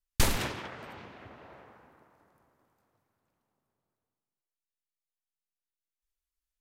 Gun Version 2 without forward bolt
This is the second version without the mechanical bolt. Maybe can be used for bolt action rifles.
Made this is ableton live, it is multilayered with the top end of a 9mm and the low/mid range of an ak47. Another carbine sound is faded in after the transients to give more sustain. Two reverbs fade in and out creating a smooth transition and blend. A little white noise is added for subtle sheen and air.
All the layers were grouped together into a single band compressor and ran through serum fx distortion and then into a krush distortion plugin for added fatness. A blending reverb was used to glue the sounds into the same space and ran into a final transient designer which is adding a little more snap and punch and clipping the excess transients off.